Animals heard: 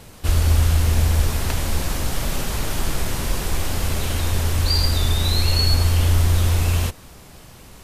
Blue-headed Vireo, Eastern Wood pewee, Scarlet Tanager